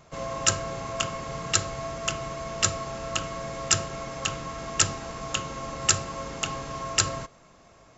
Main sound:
valve